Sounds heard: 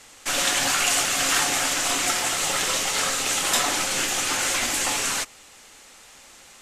running water, toilet flushing